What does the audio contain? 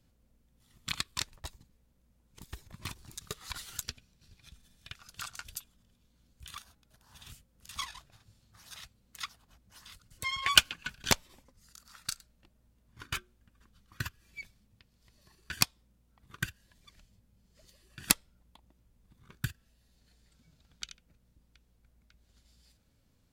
Cassette tape handling / creaky hinge of cassette tape case / fingers taping on plastic / shaking tape
Recorded with Zoom H6N + Rode NTG2
cassette, cassette-tape, tape